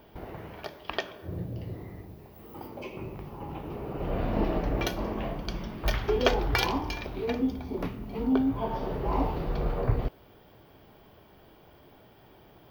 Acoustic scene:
elevator